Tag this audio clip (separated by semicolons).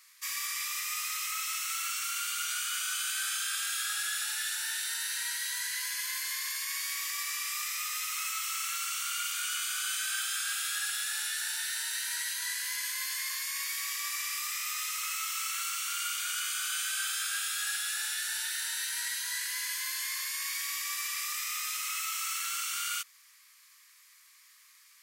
8; bar; ending; illusion; infinite; loop; looping; never; riser